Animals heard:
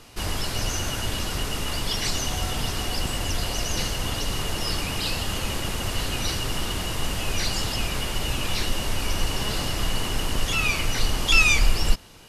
Black-headed Saltator, Brown Jay